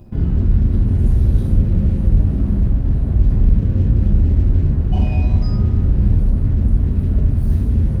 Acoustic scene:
car